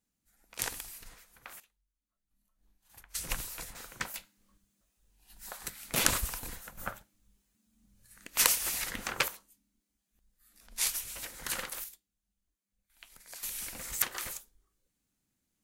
Softer pages turning over.